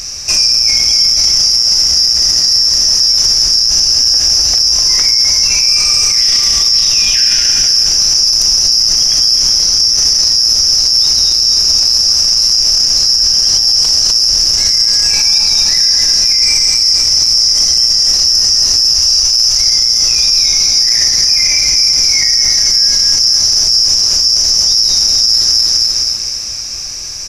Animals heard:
Black-faced Antthrush, Hauxwell's Thrush, Piratic Flycatcher, Screaming Piha, unidentified bird